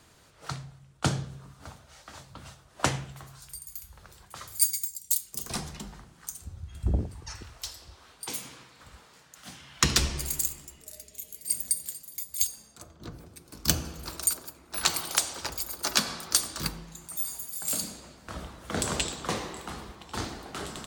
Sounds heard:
door open close, footsteps, keychain